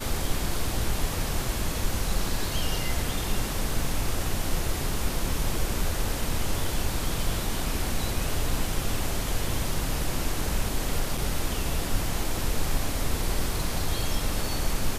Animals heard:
Common Yellowthroat, Hermit Thrush